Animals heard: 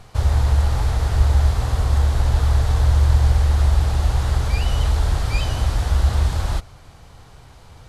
Blue Jay